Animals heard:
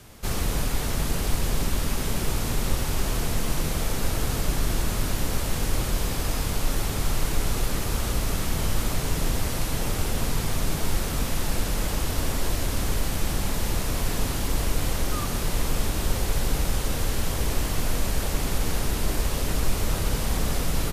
American Crow